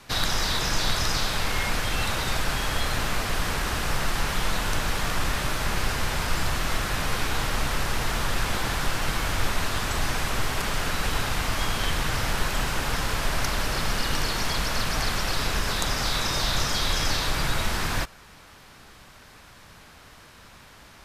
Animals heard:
Black-capped Chickadee, Hermit Thrush, Ovenbird, Winter Wren